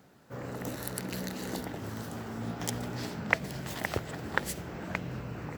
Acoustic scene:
street